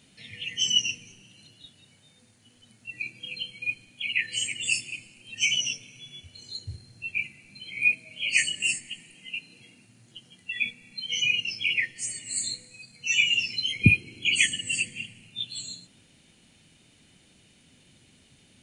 Birds in Lincoln Nebraska at 6 am on 4 23 2016
The sounds of birds at 6 a.m. on a spring morning in Lincoln, Nebraska, USA